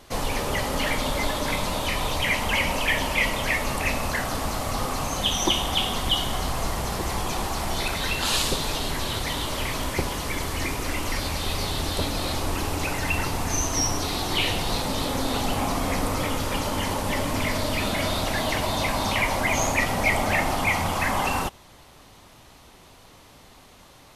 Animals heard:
Yellow-whiskered Greenbul